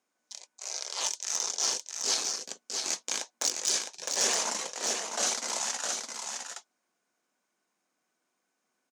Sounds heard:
tearing